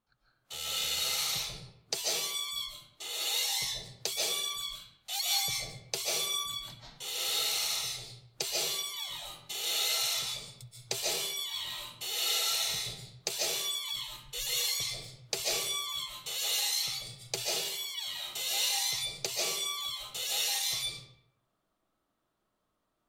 Recording of my squeaky office chair. It sounds a lot like a door opening and closing. Recorded and removed noise with Audacity.